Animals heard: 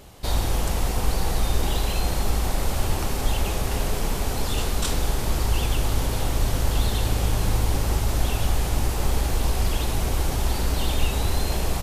Eastern Wood pewee, Ovenbird, Red-eyed Vireo